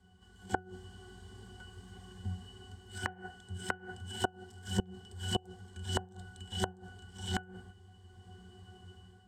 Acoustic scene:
kitchen